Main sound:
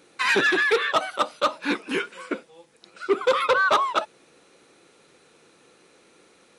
laughter